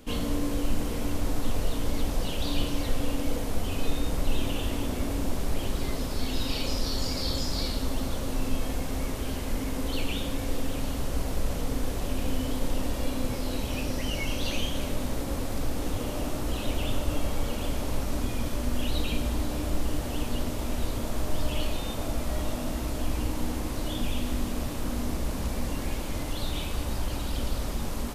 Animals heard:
Black-throated Blue Warbler, Ovenbird, Red-eyed Vireo, Rose-breasted Grosbeak